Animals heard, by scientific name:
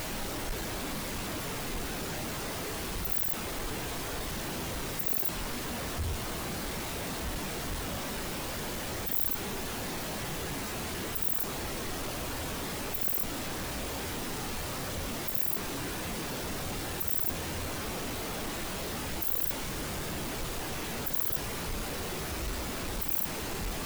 Pachytrachis gracilis